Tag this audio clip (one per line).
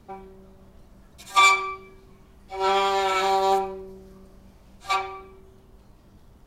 phrases
violin